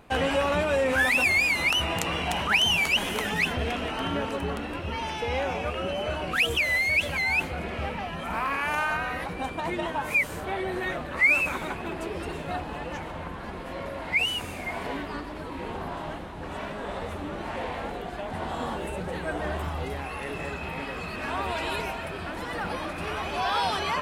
besaton por la educacion 06 - canticos varios
Besatón por la educación chilena, Plaza de Armas, Santiago de Chile, 6 de Julio 2011.
Cánticos varios.
estudiantes, plaza, besaton, armas, crowd, chile